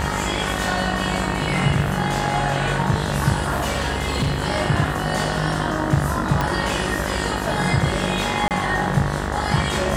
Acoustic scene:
cafe